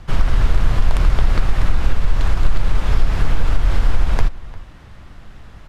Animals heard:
Pine Warbler